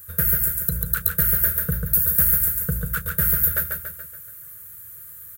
TechOddLoop6 LC 110bpm
loop, odd, techno